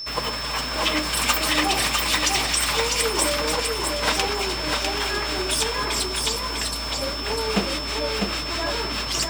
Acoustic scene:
kitchen